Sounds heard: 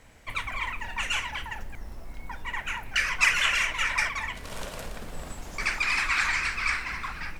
bird vocalization and bird call and bird song, crow, bird, wild animals, animal